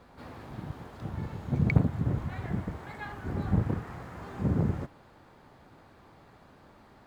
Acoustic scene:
residential area